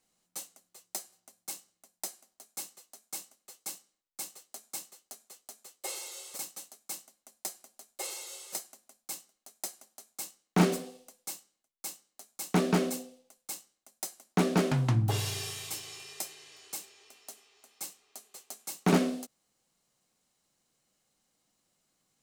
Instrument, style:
drum kit, rock